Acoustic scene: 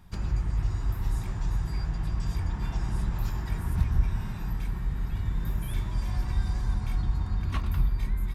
car